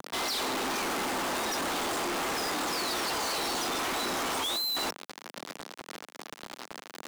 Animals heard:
Rufous-collared Sparrow